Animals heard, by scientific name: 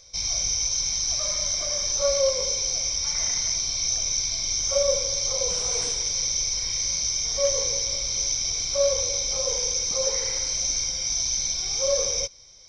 Boana albopunctata, Physalaemus cuvieri